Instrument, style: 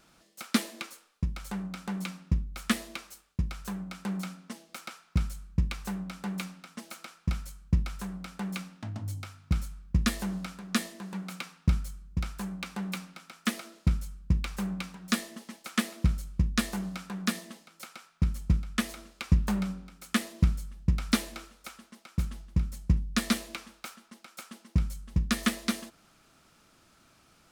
drum kit, afrocuban